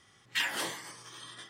Missile / Rocket firing
An attempt at a missile being fired.